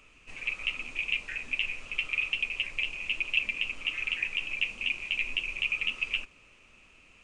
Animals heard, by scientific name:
Boana bischoffi, Leptodactylus latrans, Scinax perereca, Sphaenorhynchus surdus